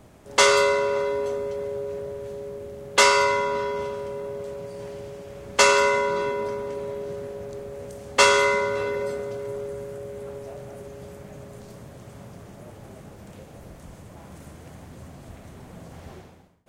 bells SMP close
Bells of the small church of Sant Marti de Provençals (Barcelona). Recorded with MD Sony MZ-R30 & ECM-929LT microphone.
barcelona, bells